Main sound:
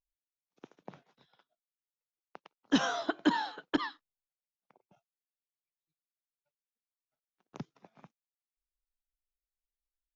cough